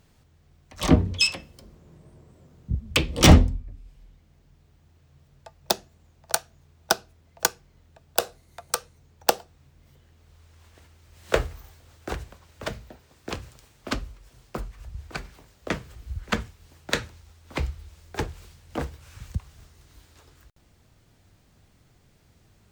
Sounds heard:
door open close, footsteps, light switch